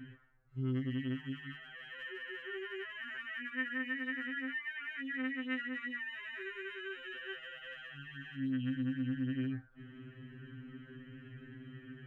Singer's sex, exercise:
male, scales